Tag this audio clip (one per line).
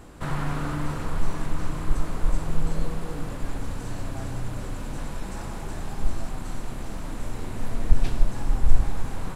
gas
time
gas-station
traffic
station
summer
los-angeles
night